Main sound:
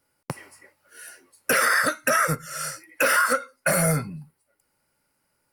cough